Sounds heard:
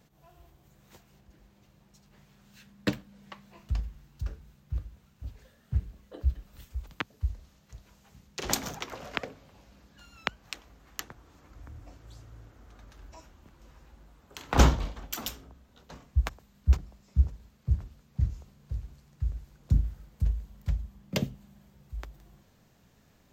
footsteps, light switch, window open close